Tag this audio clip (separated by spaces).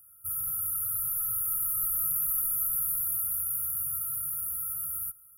electronic experimental sound-art